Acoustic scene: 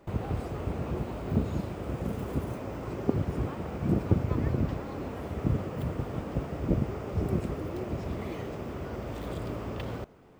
park